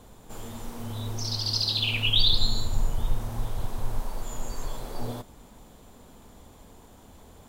Sk310308 chaffinch plane 2
The sounds of a breezy spring day at Skipwith Common, Yorkshire, England. Many birds can be heard above the breeze but the prominent one is the song of the chaffinch. A light aircraft doing manoeuvres can be heard in the background.
atmosphere, bird-song, bird, aeroplane, chaffinch, field-recording, ambience